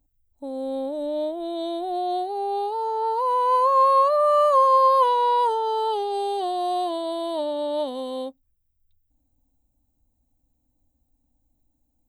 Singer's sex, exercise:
female, scales